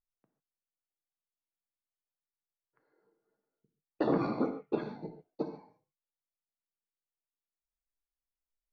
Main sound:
cough